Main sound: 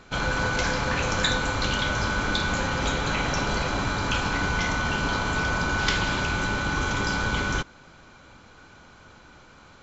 pump